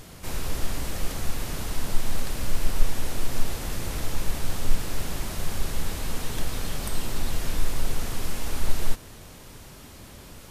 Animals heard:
Ovenbird